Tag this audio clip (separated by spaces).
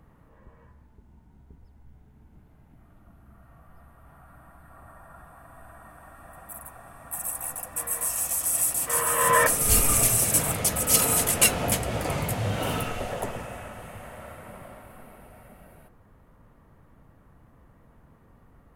Metro Lightrail Field-Recording